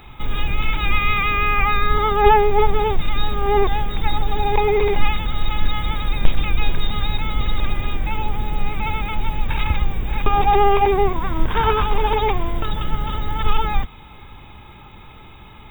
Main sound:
mosquito